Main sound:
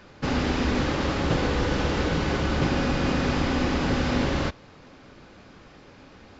slide rail